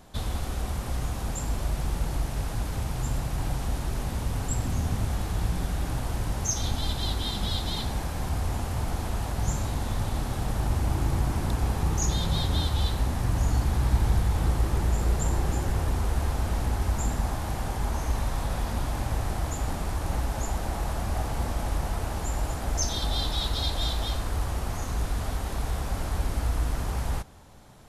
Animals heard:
Black-capped Chickadee